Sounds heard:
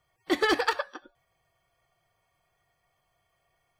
laughter, human voice